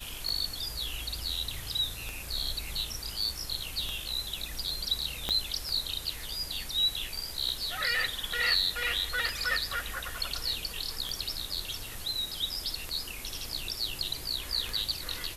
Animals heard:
Erckel's Francolin, Eurasian Skylark